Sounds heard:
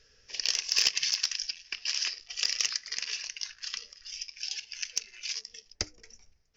crumpling and crinkling